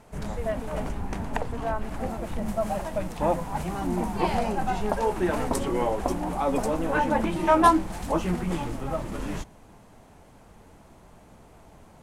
german sweets KOlbudy 12.03.2016
12.03.2016: Kolbudy village in Poland. Fieldrecording made by my student Alicja Zabrocka. The ambience of the stand with German sweets (hububb, people's voices, selling-buying).
village, Polish, fieldrecording, sweets-stand, selling, voices, people, Kaszuby, Poland, buying